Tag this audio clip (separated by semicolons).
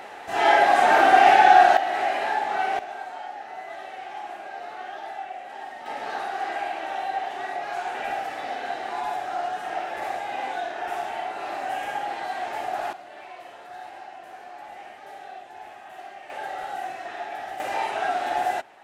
angry; riot; crowd; noisy; Prison; loud; people; rowdy